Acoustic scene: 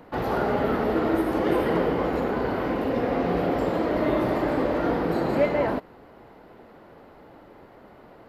crowded indoor